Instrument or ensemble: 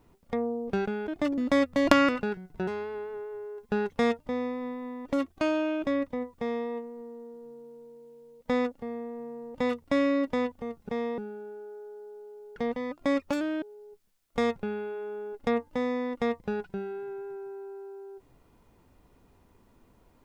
acoustic guitar